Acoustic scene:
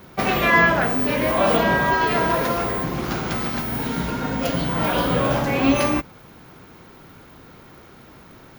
cafe